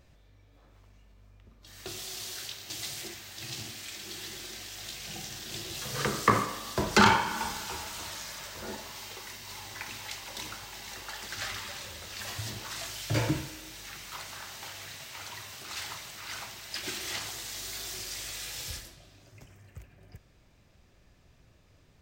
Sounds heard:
cutlery dishes, running water